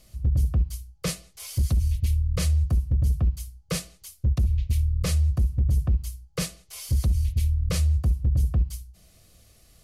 oldskoolish 90bpm
90 bpm oldskoolish hiphop beat, nice and fat with a flat baseline, done by me around 2001.
breakbeat, 90bpm, hiphop, old-skool, fat, loop, hard